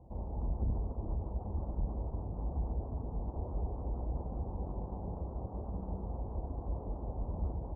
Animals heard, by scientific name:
Cicada orni